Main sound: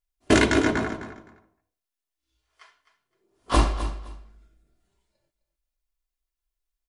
violin